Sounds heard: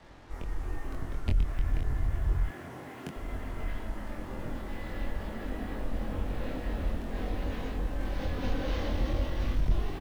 fixed-wing aircraft and airplane, aircraft, vehicle